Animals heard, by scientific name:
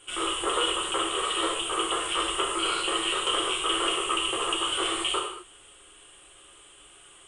Boana bischoffi, Boana faber, Scinax perereca, Sphaenorhynchus surdus